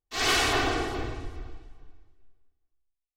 air suddenly decompressing on a spaceship
sci-fi, space-station, scifi, airlock, decompression, spaceship, pressure